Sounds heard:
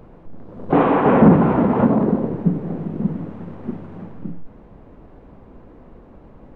thunder, thunderstorm